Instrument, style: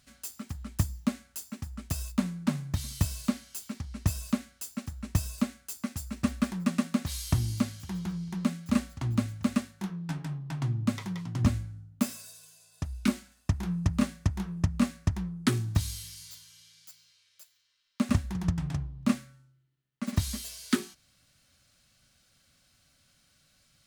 drum kit, jazz